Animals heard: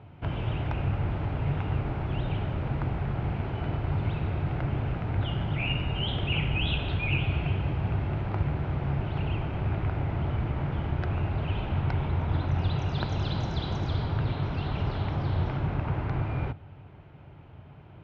Ovenbird, Red-eyed Vireo, Scarlet Tanager